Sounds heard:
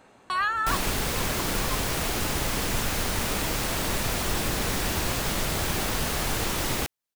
laughter, human voice